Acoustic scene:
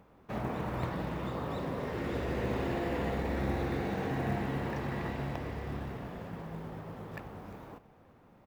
residential area